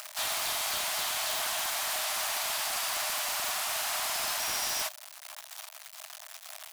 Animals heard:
Black-throated Green Warbler, Mourning Dove, Ovenbird